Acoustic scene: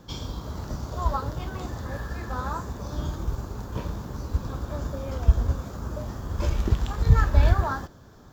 park